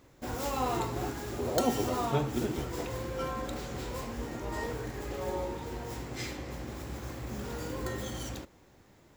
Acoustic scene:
restaurant